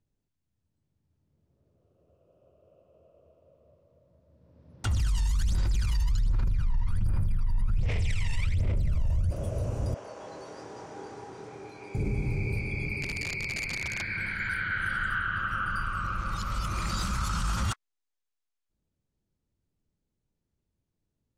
ghost out of mirror
a ghost comes out of a mirror, for a stage production I'm working on.
klankbeeld's "horror ghost 38" and "horror ghost 39"
wolfsinger's "weirdbreath"
and themfish "glass house2" (which in turn is a combination of Alcove Audio's "BobKessler-Break Glass", schluppipuppie's "tsch - 02", "Glass Break" 1 through 5 from RHumphries "glass pack", gezortenplotz's "magic_mirror_crash", and HerbertBoland's "CinematicBoomNorm")
the sounds were edited with Audacity
spooky, drama, horror